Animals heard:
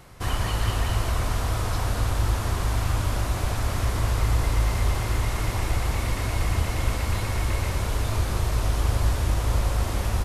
Northern Cardinal, unidentified bird